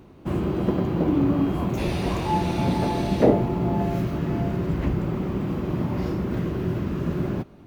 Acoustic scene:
subway